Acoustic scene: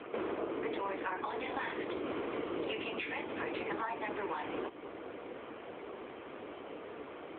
subway